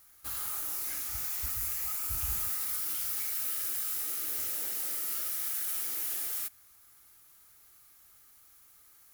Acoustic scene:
restroom